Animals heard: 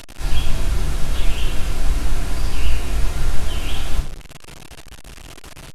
Red-eyed Vireo